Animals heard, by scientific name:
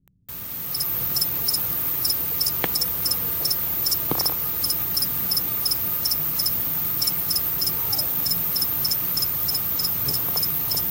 Acheta domesticus